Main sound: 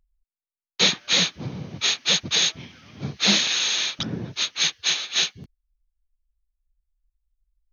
sniff